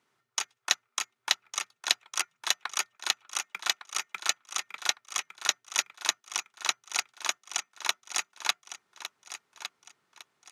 delphis CLOCK FX LOOP 4
clock record in a plastic box
bpm100, clock, delphis, fx, loop, tick, ticking, time